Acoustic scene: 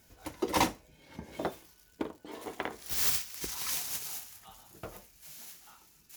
kitchen